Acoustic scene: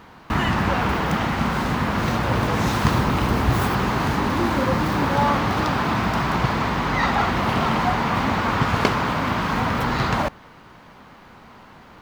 residential area